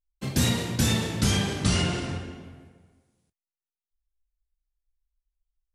FX Hit Down
Just an effects sound made in FL studio